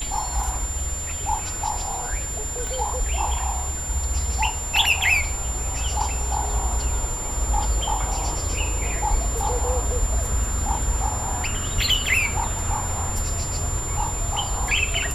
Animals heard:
Common Bulbul